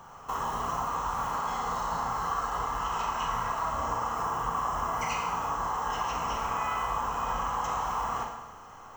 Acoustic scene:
park